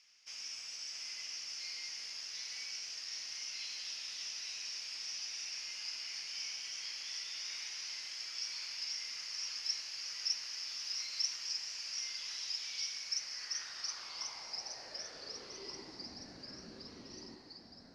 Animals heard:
Amazonian Motmot, Black-faced Antthrush, Dusky-capped Greenlet, Dusky-throated Antshrike, Gray Antbird, Hauxwell's Thrush, Thrush-like Wren